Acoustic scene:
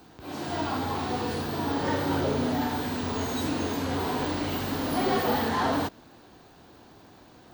cafe